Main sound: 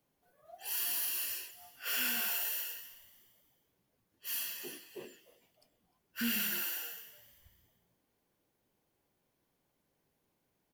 sigh